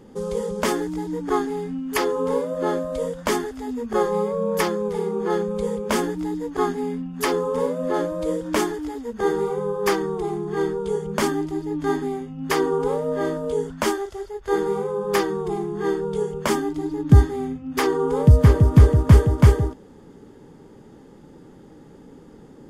Loop NatureGoddess 02
A music loop to be used in storydriven and reflective games with puzzle and philosophical elements.
video-game, game, loop, gaming, sfx, indiegamedev, videogames, music-loop, indiedev, music, Philosophical, Thoughtful, gamedev, videogame, Puzzle, games, gamedeveloping